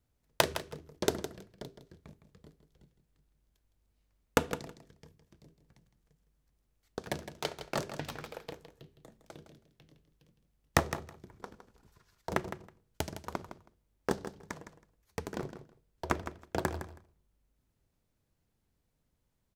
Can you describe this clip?
Dropping a plastic bicycle splatter guard on the floor.
Recorded with Zoom H2. Edited with Audacity.